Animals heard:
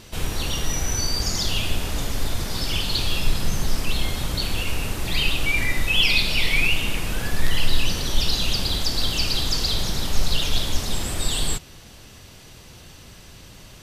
Black-and-white Warbler, Black-throated Green Warbler, Ovenbird, Red-eyed Vireo, Rose-breasted Grosbeak, Wood Thrush